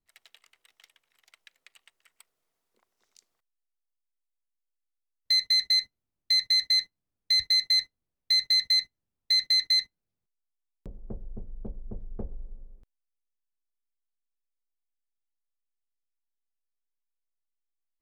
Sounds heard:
keyboard typing, phone ringing